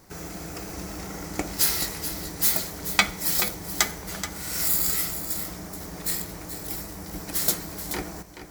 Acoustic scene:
kitchen